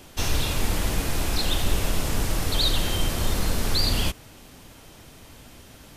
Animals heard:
Hermit Thrush, Red-eyed Vireo